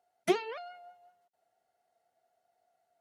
Comic sound of question mark.
Comic, Mystery, question